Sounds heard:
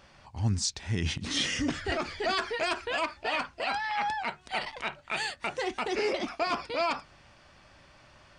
laughter, human voice